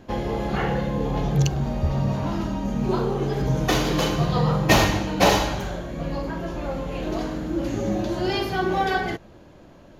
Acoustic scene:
cafe